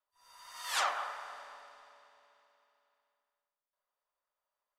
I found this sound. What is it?
cymb shwish 35
cymbal hit processed with doppler plugin
cymbal, doppler, hit, plugin, processed